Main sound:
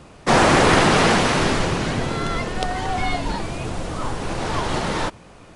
waves